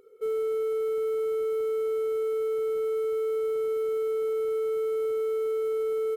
Doepfer A-110-1 VCO Triangle - A4
Sample of the Doepfer A-110-1 triangle output.
Captured using a RME Babyface and Cubase.
electronic, triangle-wave, wave, analog, Eurorack, modular, synthesizer, A-100, multi-sample, VCO, triangular, triangle, raw, oscillator, analogue, waveform, A-110-1, basic-waveform, sample